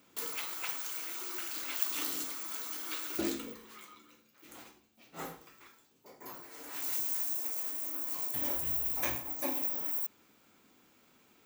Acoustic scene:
restroom